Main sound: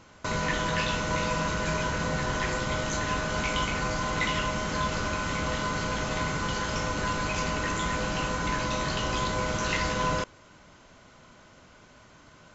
pump